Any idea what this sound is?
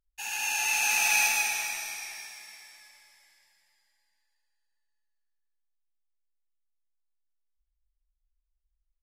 Flyby high tension
Granular sounds made with granular synth made in Reaktor and custom recorded samples from falling blocks, switches, motors etc.